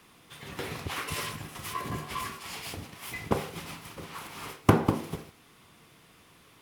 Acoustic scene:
restroom